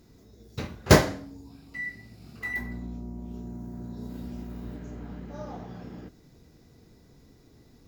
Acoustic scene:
kitchen